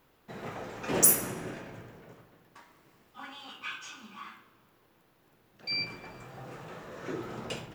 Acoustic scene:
elevator